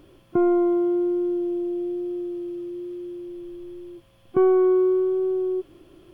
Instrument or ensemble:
electric guitar